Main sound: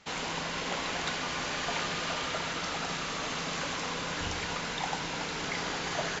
pump